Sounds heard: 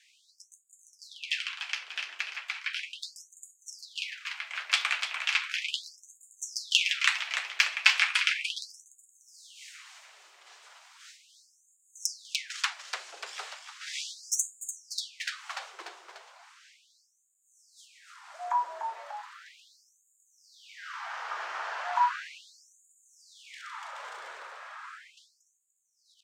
footsteps, keyboard typing, phone ringing, window open close